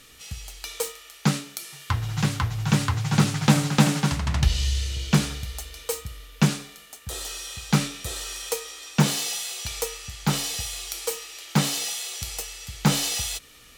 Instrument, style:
drum kit, rock